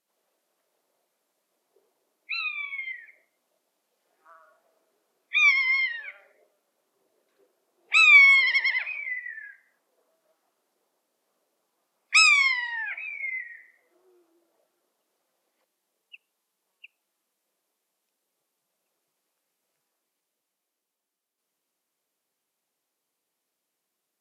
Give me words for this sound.
Two Buzzards
A mono field-recording of two Common Buzzards (Buteo buteo).One ( a juvenile I suspect)is fairly close and perched on a tree, the other is flying around and off axis most of the time. At 4:50 the bird leaves the perch and flies directly towards the mic while calling. Rode NTG-2 > FEL battery pre-amp > Zoom H2 line in.
bird, buzzard, birds, buteo-buteo, field-recording, raptor, common-buzzard, mono